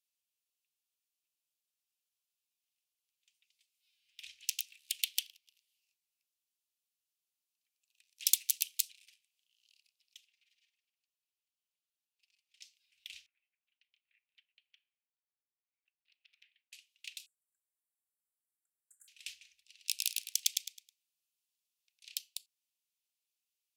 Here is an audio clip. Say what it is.
plastic window open/close
Window of my apartment being closed/open.
Recorder with Sennheiser MKH 8060 and Zoom F4.
Mono
close, open, window